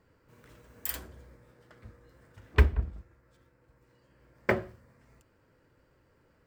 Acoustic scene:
kitchen